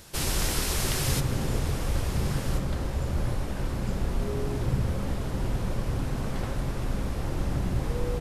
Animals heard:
White-tipped Dove